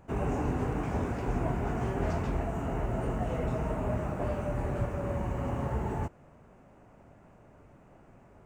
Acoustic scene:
subway